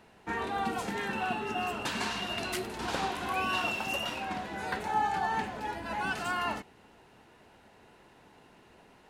Protests in Chile 2019 Group of protesters throwing stones at the police